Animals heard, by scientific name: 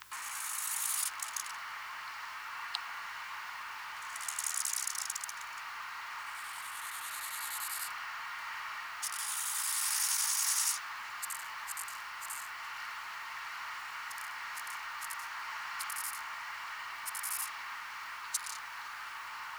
Chorthippus biguttulus